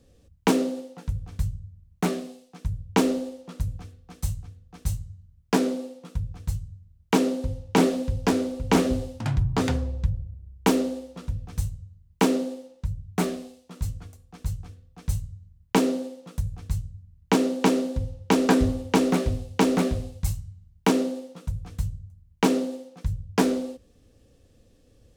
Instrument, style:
drum kit, hiphop